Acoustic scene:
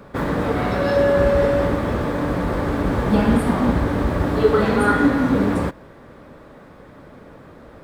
subway station